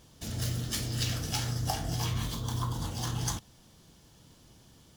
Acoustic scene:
restroom